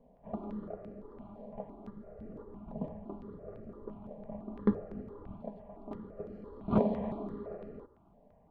from my bathroom I recorded with a ZOOM H2N fireworks through te ventilation shaft. A special filter is the result. No editing or fx...
explosion, fire-works, fireworks, inside, shaft, ventilation